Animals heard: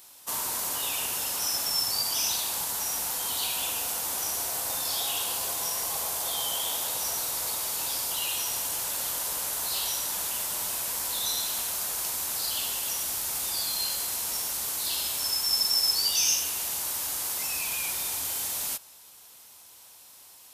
Black-throated Green Warbler, Blue Jay, Eastern Wood pewee, Red-eyed Vireo